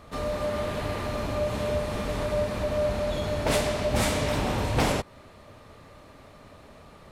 The following audios have been recorded at a bus and train station at Gandia (Valencia). They have been recorded late in the afternoon on the month of december.
movement, bus, Train, travel, travelling, walking, talking, Valencia, coach, crowd